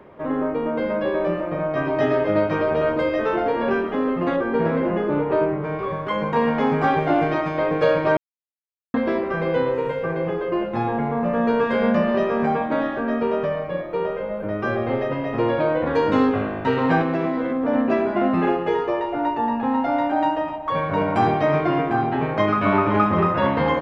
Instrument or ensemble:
solo piano